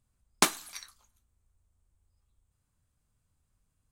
Bottle Smash FF185
1 quick bottle crash, medium pitch, hammer, muted sound
Bottle-smash, Medium-Pitch